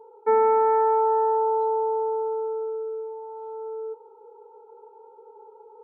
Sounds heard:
acoustic guitar, guitar, plucked string instrument, musical instrument, music